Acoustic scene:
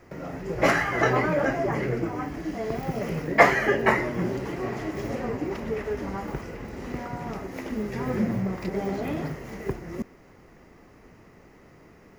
crowded indoor